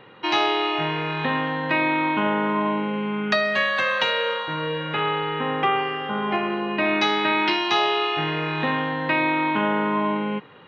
Piano Rnb.
Piano which I played Hope will usable for you
Keys, Piano